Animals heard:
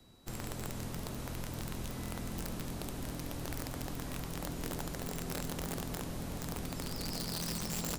Golden-crowned Kinglet, Yellow-rumped Warbler